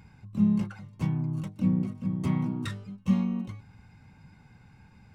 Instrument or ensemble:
acoustic guitar